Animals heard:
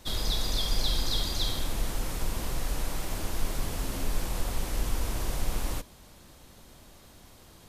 Ovenbird